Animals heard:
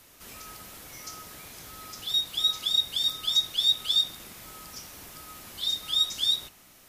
Black-collared Apalis